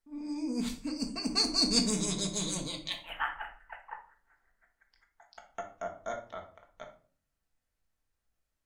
Evil Laugh 3
cackle, demented, evil, halloween, laugh, maniacal